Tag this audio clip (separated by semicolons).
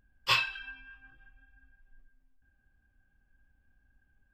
sword; fighter; soldier; knight; slash; sword-slash; blade; ancient